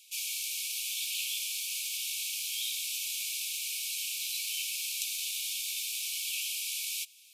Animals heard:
Red-eyed Vireo